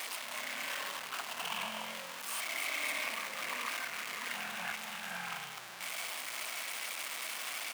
02 - reversed, pitch -24 (grain delay)
1st step of sound design in Ableton. Reversed the original and pitched it down with Ableton's grain delay.
low, sound-design, sounddesign, strange, weird